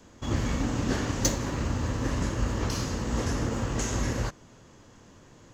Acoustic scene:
subway station